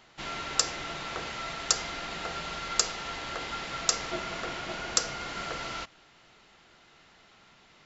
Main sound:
valve